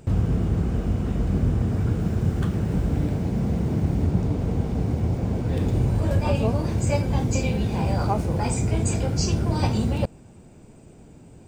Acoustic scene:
subway